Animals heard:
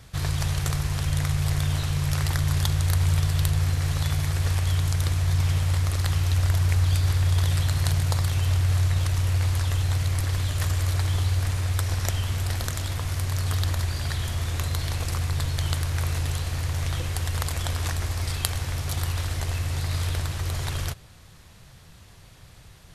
Eastern Wood-Pewee, Red-eyed Vireo